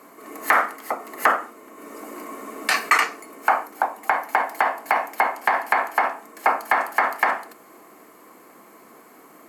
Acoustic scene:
kitchen